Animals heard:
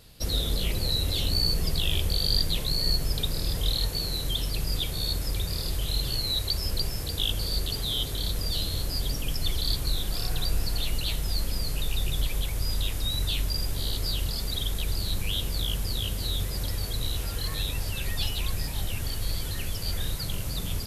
Eurasian Skylark